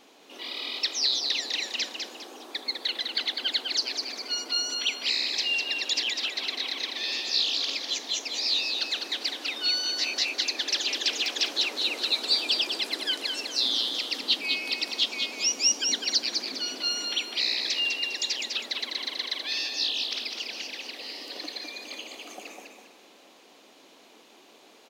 20060607.bird.gone.nuts
a bird singing like crazy and in a hurry. Don't know which species, but each time I listen to this song it makes me laugh. Recorded in Pine woodland near Hinojos, Huelva (South Spain). Sennheiser ME66 > Shure FP24 > iRiver H120(rockbox) / un pájaro que canta como loco y con muchísima prisa. Me troncho cada vez que lo oigo
birds, donana, environmental-sounds-research, field-recording, forest, nature, spring